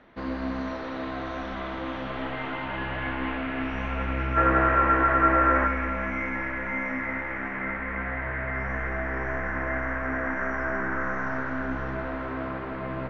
cine background5
made with vst instruments